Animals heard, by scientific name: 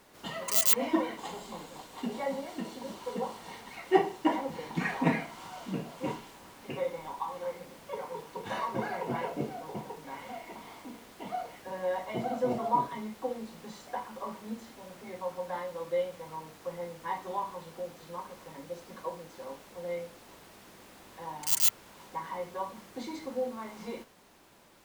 Incertana incerta